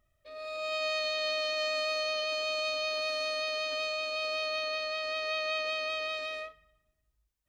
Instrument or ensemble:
violin